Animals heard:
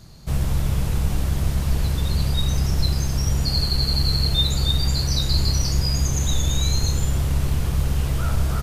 American Crow, Eastern Wood pewee, Winter Wren